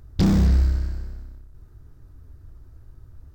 00 Eqx Beezlfs C1
Mapped multisampled patch created with synthesizer Equinox.